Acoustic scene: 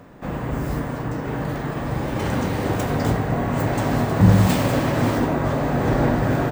elevator